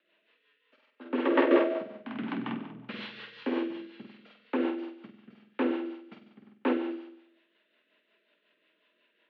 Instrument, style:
drum kit, rock